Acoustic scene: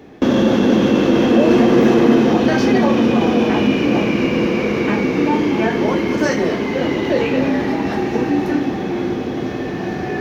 subway